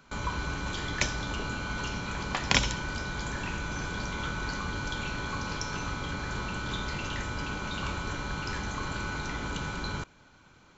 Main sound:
pump